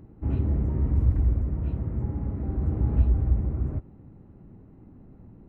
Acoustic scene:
car